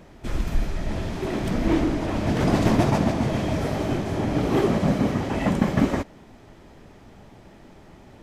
Train Passing Station Platform
Recorded at Hither Green Station, London, UK
clatter, electric-train, junction, locomotive, pass, passenger-train, rail-road, railway, station, train, trains, vibrations